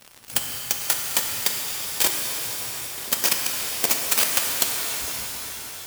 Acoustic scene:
kitchen